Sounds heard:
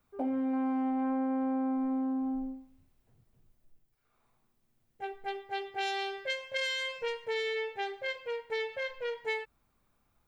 brass instrument, musical instrument, music